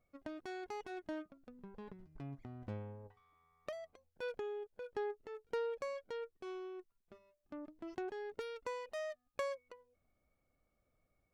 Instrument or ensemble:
acoustic guitar